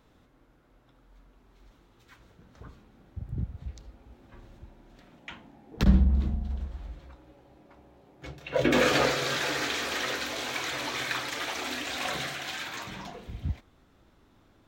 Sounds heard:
door open close, toilet flushing